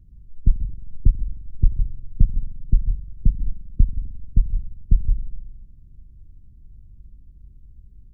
Heartbeat Fast
This is a imitative heartbeat recording. I recorded using a contact microphone (Korg CM-200) connected to my Focusrite 2i2 interface. I attached the microphone to the tip on my middle finger, then with my middle and index finger tapped gently where my finger meets my palm.
This recording features a Fast Heartbeat rhythm.
I used a Low pass filter to remove most of the treble making the recording sound more accurate to an actual heartbeat. I also removed a low buzz caused by be having to crank the gain high to get my intended sound.
Heart-Beat, Heartbeat, beat, korg, workout